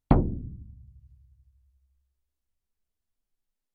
Shaman Hand Frame Drum 15 02
Shaman Hand Frame Drum
Studio Recording
Rode NT1000
AKG C1000s
Clock Audio C 009E-RF Boundary Microphone
Reaper DAW
drums, hand, sticks, frame, bodhran, shaman, percussive, percussion, shamanic, percs, drum